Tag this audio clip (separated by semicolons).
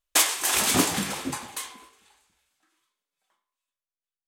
bin; bottle; c42; c617; can; chaos; coke; container; crash; crush; cup; destroy; destruction; dispose; drop; empty; garbage; half; hit; impact; josephson; metal; metallic; npng; pail; plastic; rubbish; smash; speed; thud